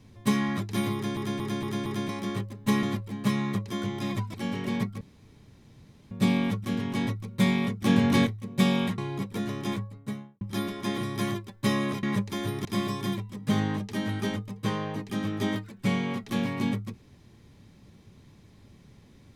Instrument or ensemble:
acoustic guitar